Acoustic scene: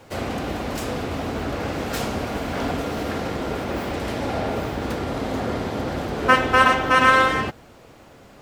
subway station